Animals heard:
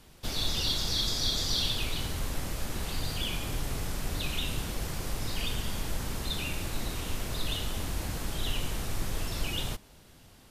Ovenbird, Red-eyed Vireo